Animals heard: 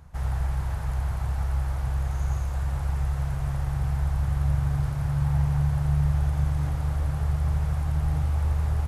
Blue-winged Warbler